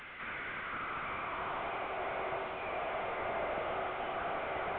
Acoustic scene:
subway